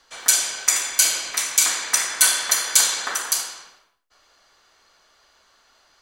Metallic Pipe Hits on Concrete in Basement
Hitting a metallic pipe on a concrete floor in a big room. Recorded in stereo with Zoom H4 and Rode NT4.